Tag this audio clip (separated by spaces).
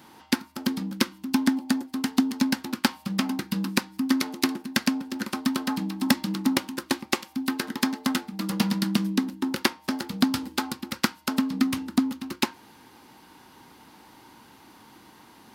tumbao salsa percussion congas latin beat quinto hand conga drum